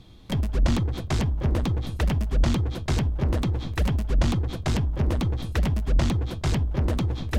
hard swinging techno loop
techno, hard